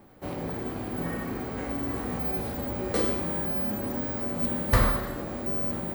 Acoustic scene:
cafe